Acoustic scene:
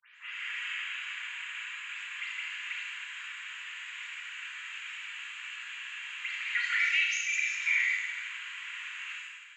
car